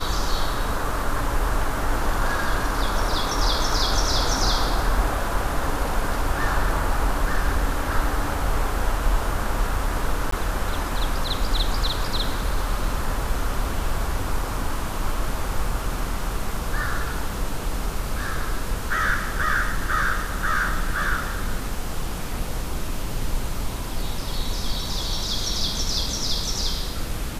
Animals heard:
American Crow, Ovenbird